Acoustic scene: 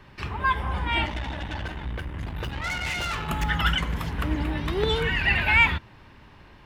park